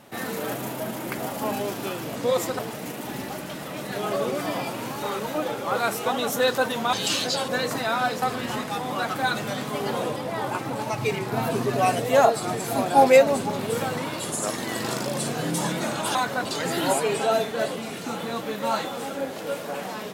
Field recording of a large marketplace in Sao Paulo, Brazil.